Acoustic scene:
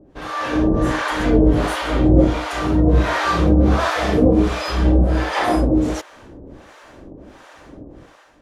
cafe